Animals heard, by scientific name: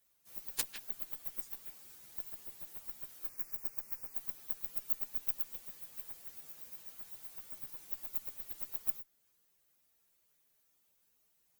Decticus albifrons